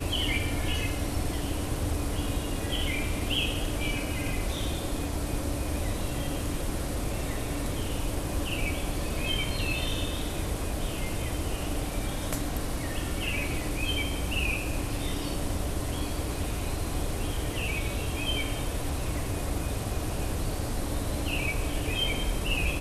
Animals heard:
American Robin, Wood Thrush